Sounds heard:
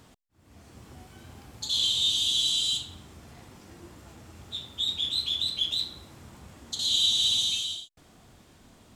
bird, wild animals, animal